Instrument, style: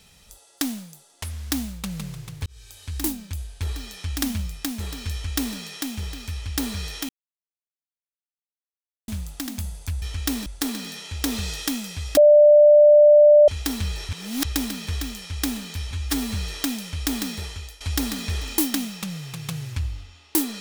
drum kit, rock